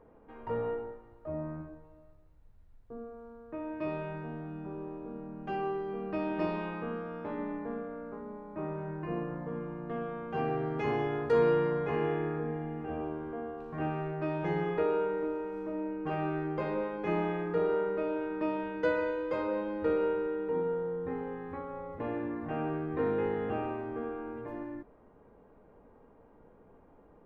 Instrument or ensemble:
solo piano